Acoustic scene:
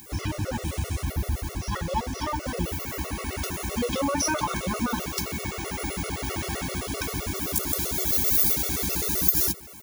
subway